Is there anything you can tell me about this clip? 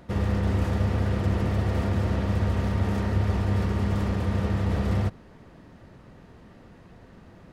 Fan Ventilation Mono 2
Recording made of ventillation i Lillehammer Norway
ambiance, ambient, atmosphere, city, field-recording